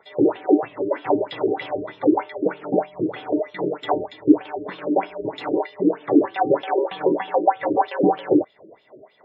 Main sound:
drums